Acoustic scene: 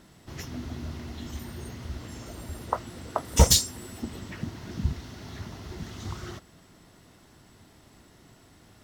bus